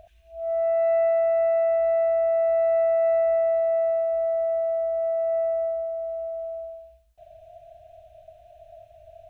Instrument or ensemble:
alto saxophone